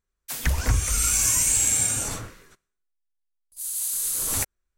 Spaceship compartment door.With pneumatics(8lrs,mltprcssng)
Sound design of a sliding door in a space station or ship. Consists of eight layers. Enjoy. If it does not bother you, share links to your work where this sound was used.
I ask you, if possible, to help this wonderful site (not me) stay afloat and develop further.
cinematic, compartment, cosmic, door, effect, effects, film, fx, game, gate, gateway, machine, movie, pneumatic-door, science-fiction, sci-fi, score, sfx, slide-door, sound, sound-design, sounddesign, space, spaceship, star